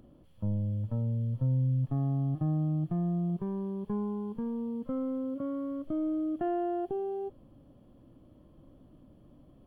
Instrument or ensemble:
electric guitar